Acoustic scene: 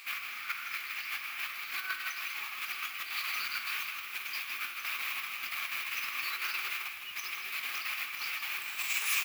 residential area